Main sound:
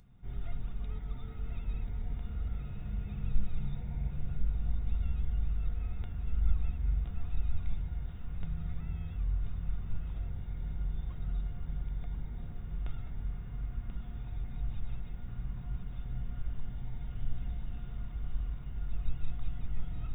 mosquito